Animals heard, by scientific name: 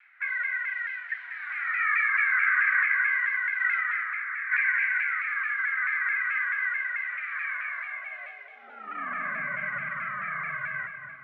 Phyllomedusa sauvagii, Physalaemus albonotatus, Pithecopus azureus